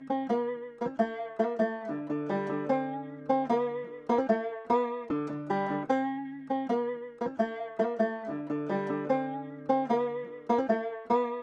Eastern Banjo 20 - 150bpm - D - New Nation
loop, string